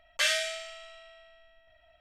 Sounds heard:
gong, percussion, musical instrument, music